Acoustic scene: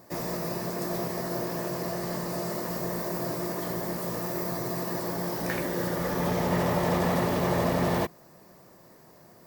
kitchen